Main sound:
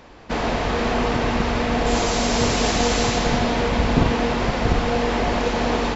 fan